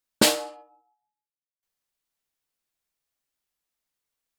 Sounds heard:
snare drum, drum, percussion, musical instrument, music